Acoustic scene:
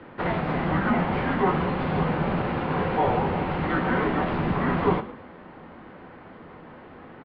subway